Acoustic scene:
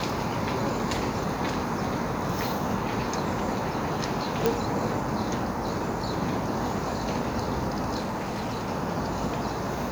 park